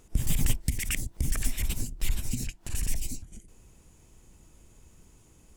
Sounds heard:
writing, domestic sounds and home sounds